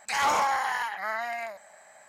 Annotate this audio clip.
Male Death 1
a male death sound